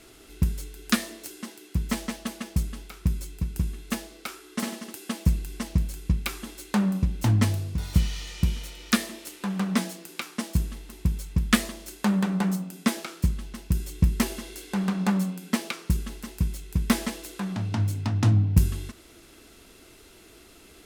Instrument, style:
drum kit, rock